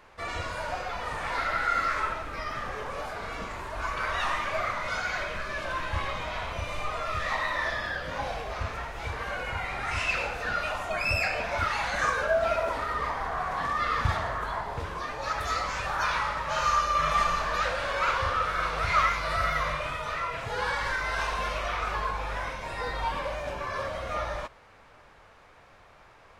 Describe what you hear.
Elementary school playground at recess; lots of happy shrieks. Louder and screamier in first half, quieter in second. Recorded with Microtrack recorder.
children, exterior, joy, kids, outdoors, play, playground, shrieks, yells